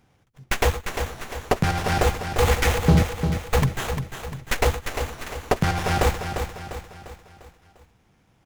Massive Loop -18
A four bar electronic loop at 120 bpm created with the Massive ensemble within Reaktor 5 from Native Instruments. A loop with an experimental feel. Normalised and mastered using several plugins within Cubase SX.
electronic, rhythmic, electro, experimental, loop, 120bpm